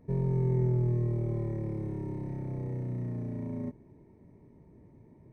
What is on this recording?
My Wii (which still works) is loud. I used a cheap contact mic on different points to get this recording.